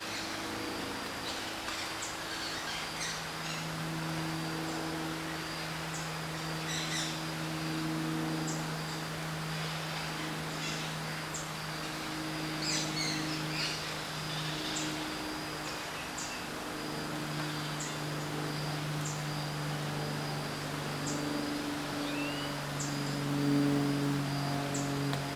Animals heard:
Clay-colored Thrush, Crimson-fronted Parakeet, Rufous-capped Warbler